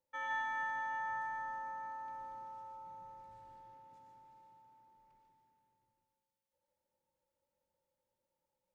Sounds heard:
church bell, percussion, musical instrument, music, bell